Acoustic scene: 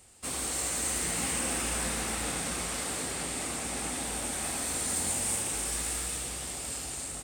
street